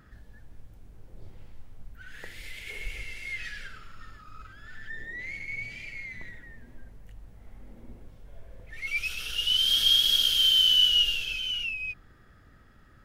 Viento silbido 1
Sound generated by the appearance of the air in outdoor. Sluggish intensity level.